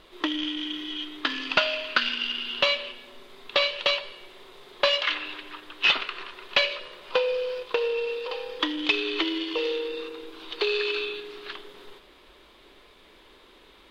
Recording of hand moving in water and plucking of ancient instrument, in 2011.
Recorded on mini-tape recorder